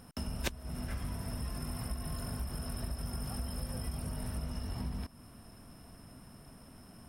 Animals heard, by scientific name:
Tettigonia viridissima